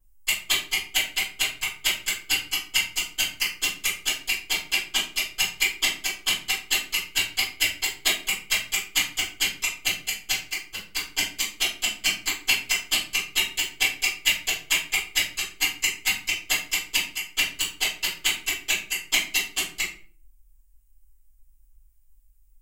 Ticking Timer 20 Sec
Ticking Timer
If you enjoyed the sound, please STAR, COMMENT, SPREAD THE WORD!🗣 It really helps!
time, tock